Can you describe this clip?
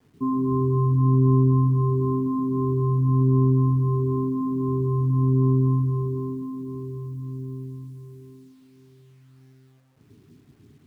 A high pitched chime sound that slowly fades out. Recorded with Ableton Live.
ambient, ring, chime, ding